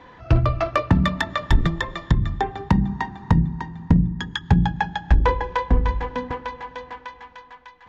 Slow cloud Synth music
I made the score in Maestro.
SFX conversion Edited: Adobe + FXs + Mastered
Keys, Synh, Electric, Chill, Key, SFX